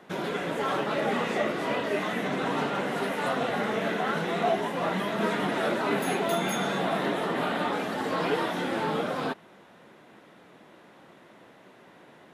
recorded in a bistro